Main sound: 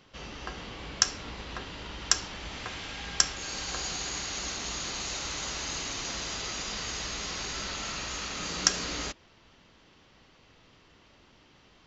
valve